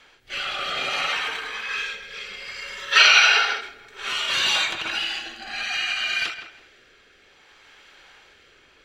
I recorded this sound back in 2002. Made taking a piece of tile and scrapping it across the floor.